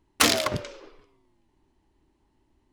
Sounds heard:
gunshot and gunfire, explosion